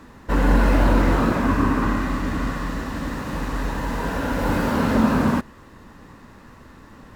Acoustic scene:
street